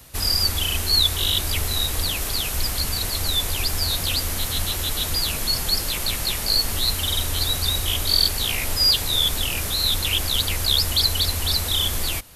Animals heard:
Eurasian Skylark